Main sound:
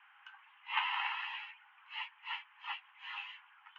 sniff